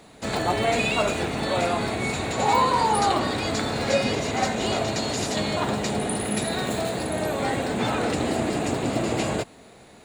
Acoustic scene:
street